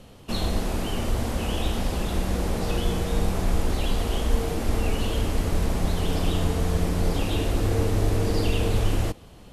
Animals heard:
Red-eyed Vireo